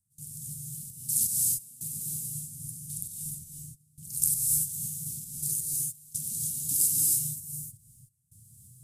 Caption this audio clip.
Waves on a gravel lakeshore - recorded at the Bodensee (Lake Constance)
Small regular waves falling on the gravel lakeshore of the Bodensee (Lake Constance), which is the largest lake in Germany. This lake is so large that - as you can hear - it has some 'real waves', which sound very relaxing :)
Recorded on an iPhone 7, Aug. 2017.